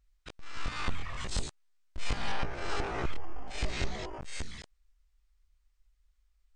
A strangling schidle.